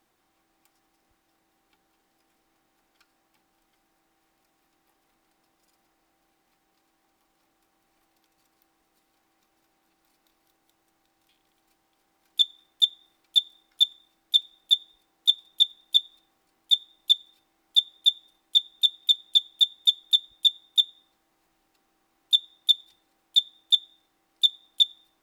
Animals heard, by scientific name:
Eugryllodes escalerae